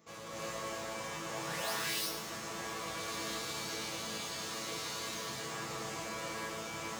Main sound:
fan